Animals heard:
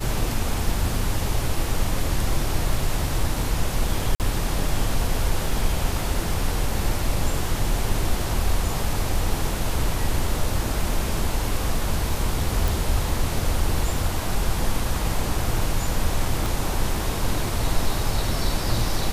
Ovenbird